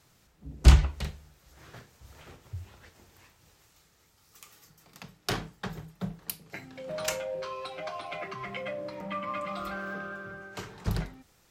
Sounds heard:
door open close, footsteps, phone ringing, window open close